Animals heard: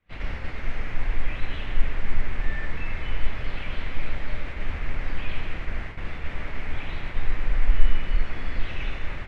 Black-throated Blue Warbler, Hermit Thrush, Ovenbird, Red-eyed Vireo